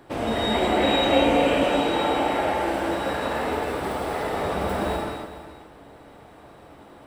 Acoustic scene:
subway station